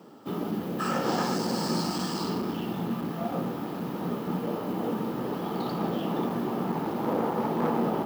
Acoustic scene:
residential area